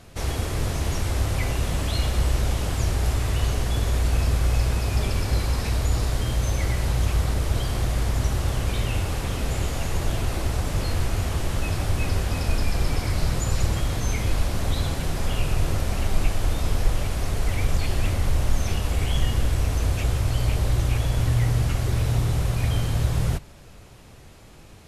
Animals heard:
Gray Catbird, Song Sparrow